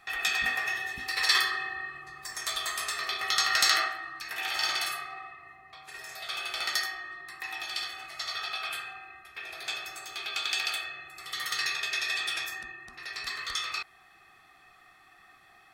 sonicsnaps LBFR Bhaar,Estella
Here are the recordings after a hunting sounds made in all the school. It's a metal barrier
Binquenais, La, Rennes